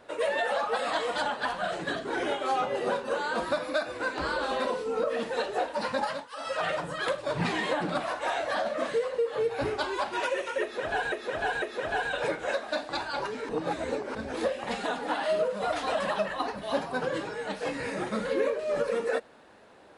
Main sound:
laughter